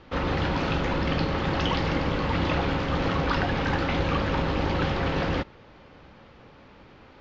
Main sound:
pump